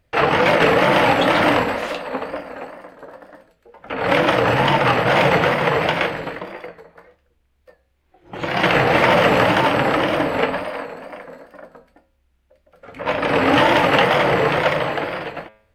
Wood On Rollers
A stereo recording of a length of wooden beam being pushed along a series of parallel steel tubular rollers, mounted with needle bearings in a framework (roll-off table). Rode NT-4 > Fel battery pre-amp > Zoom H2 line-in
machinery, wheels